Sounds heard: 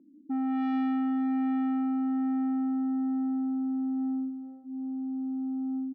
bass guitar, guitar, plucked string instrument, musical instrument, music